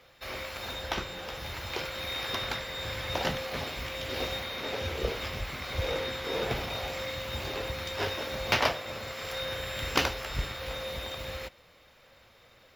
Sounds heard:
vacuum cleaner